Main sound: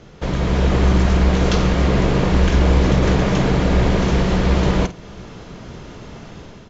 fan